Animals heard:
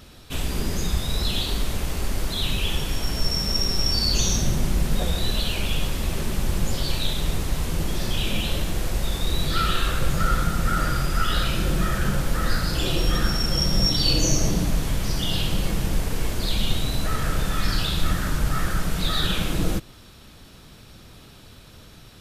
American Crow, Black-throated Green Warbler, Eastern Wood pewee, Red-breasted Nuthatch, Red-eyed Vireo